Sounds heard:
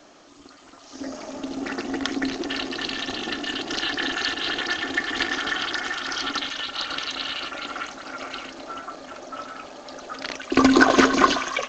toilet flush, domestic sounds and home sounds